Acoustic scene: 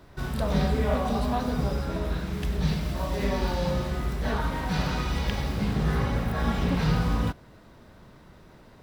restaurant